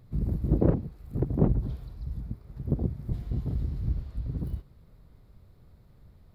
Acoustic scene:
residential area